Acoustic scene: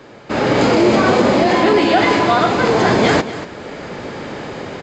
crowded indoor